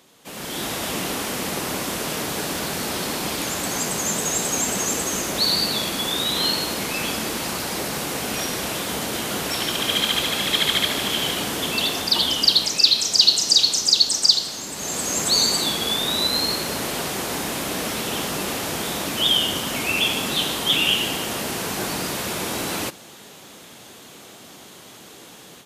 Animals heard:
Black-and-white Warbler, Eastern Wood pewee, Hairy Woodpecker, Ovenbird, Rose-breasted Grosbeak, Scarlet Tanager